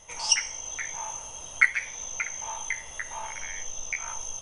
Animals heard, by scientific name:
Dendropsophus minutus, Pithecopus azureus, Scinax fuscovarius